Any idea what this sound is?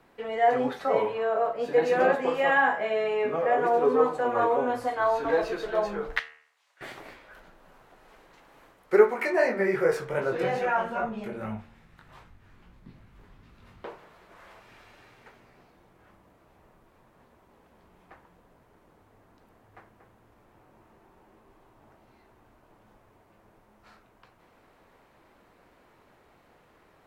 Ambiente Ciudad Día 1
Ambiente en interior de la zona centro norte de la ciudad de Quito-Ecuador al medio día. This sound
it´s mine. Was recorded with my Nh4 in the film "La Huesuda" in Quito-Ecuador. It´s Totally and definitly free.